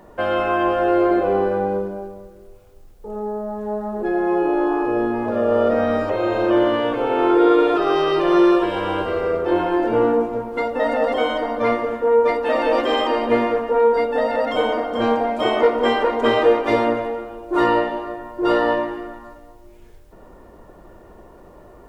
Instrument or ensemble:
wind octet